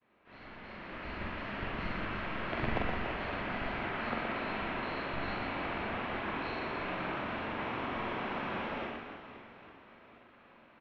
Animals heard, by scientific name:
Cicada orni